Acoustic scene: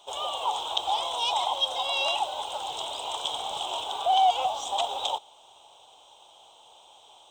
park